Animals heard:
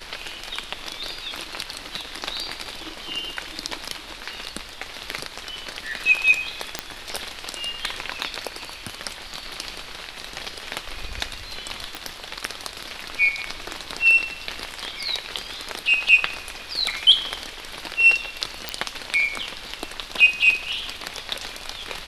Apapane, Hawaii Amakihi, Iiwi